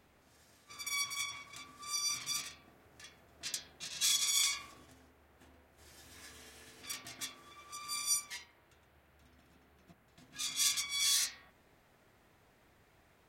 Tuuliviiri kääntyy / Metal, rusty weathervane turning, metal squeaking and creaking, a close sound
Metallinen, ruosteinen tuuliviiri kääntyilee, narisee, vinkuu. Lähiääni.
Paikka/Place: Suomi / Finland / Polvijärvi, Huhmari
Aika/Date: 20.11.1995
Creak, Creaking, Field-Recording, Finland, Finnish-Broadcasting-Company, Metal, Metalli, Narina, Narista, Soundfx, Squeak, Squeaking, Suomi, Tehosteet, Tuuliviiri, Vinkua, Weathervane, Yle, Yleisradio